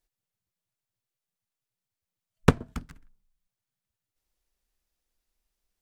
Revolver Drop 2
gun is dropped on hard surface
impact, hit